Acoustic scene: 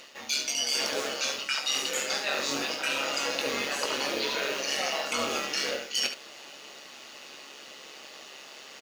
restaurant